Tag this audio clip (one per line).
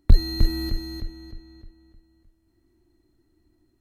100bpm
electronic
multi-sample
synth
waldorf